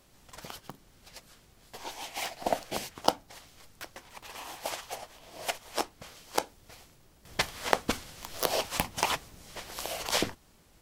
Getting high heels on/off. Recorded with a ZOOM H2 in a basement of a house, normalized with Audacity.